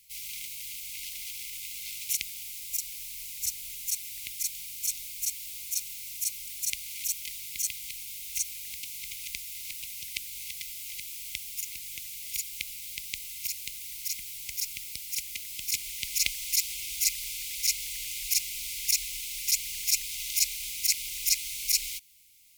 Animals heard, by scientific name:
Tessellana orina